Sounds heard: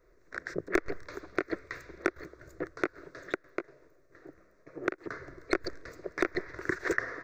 footsteps